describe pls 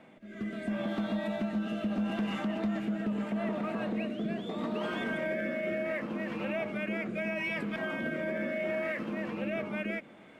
Sounds in the Zocalo (central city square) in Mexico City. 0.5" fade in and fade out, 10" sample.
field-recording, streetsound, mix